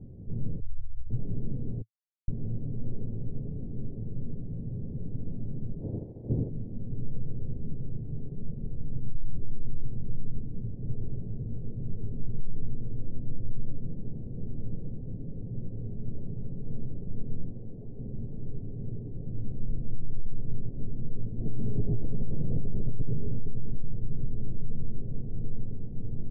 porto 19-05-14 quiet to moderate waves on rock beach 5m from surf break
Quiet day, close recording of the breaking waves.
sea-side, binaural, wave, wind, field-recording, sea, tide, atlantic, surf